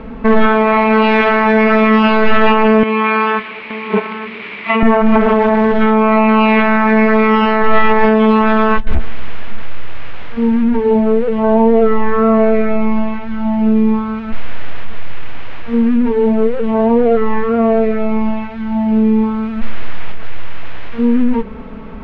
dare-26 psd file1
Large set of PSD files copied to one folder and glued together using command "copy /b *.psd output.raw".
Strongly dehissed, normalized.
dare-26, raw, noise, pcm, glitch, harsh, psd